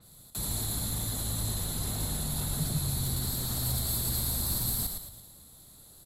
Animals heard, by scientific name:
Neocicada hieroglyphica